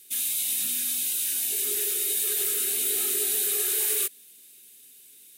Laser Machine Diagnostic Start Up
low, Machinery, machine, engine, Factory, Rev, motor